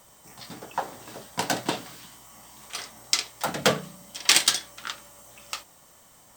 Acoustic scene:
kitchen